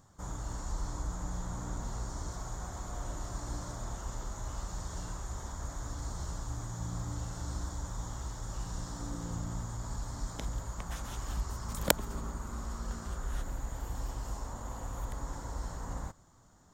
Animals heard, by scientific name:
Neotibicen robinsonianus